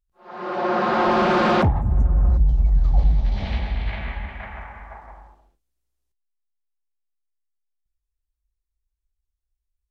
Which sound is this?
rising Hit
creepy, ghost, hit, rise, scary